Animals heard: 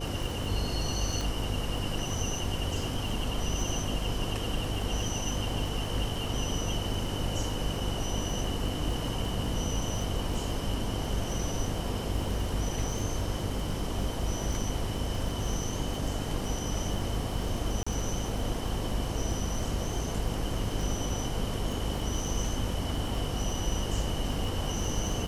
Rufous-capped Warbler